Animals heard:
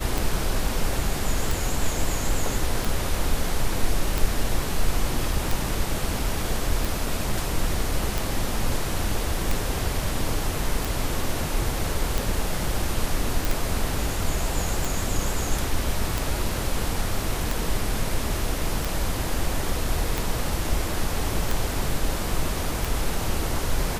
Black-and-white Warbler